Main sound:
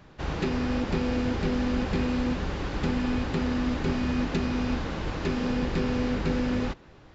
slide rail